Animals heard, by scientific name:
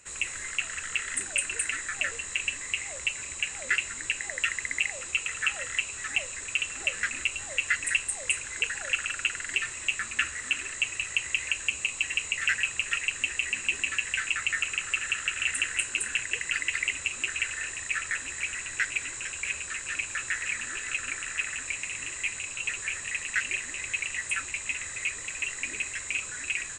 Boana bischoffi, Leptodactylus latrans, Physalaemus cuvieri, Sphaenorhynchus surdus